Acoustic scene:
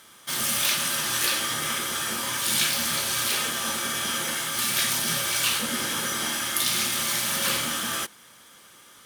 restroom